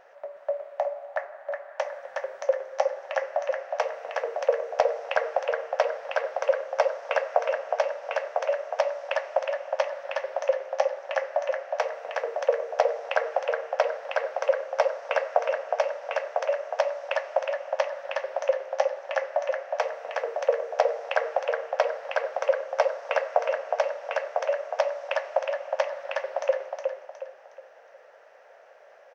musical drips stylised
This is a stylised musical dripping sound effect, that can be easily loopd..... it was created by me for a stage play
drip, drop, musical, notes, tap, water